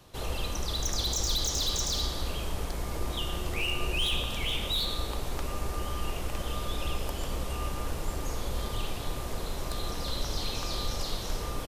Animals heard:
Black-capped Chickadee, Ovenbird, Red-eyed Vireo, Scarlet Tanager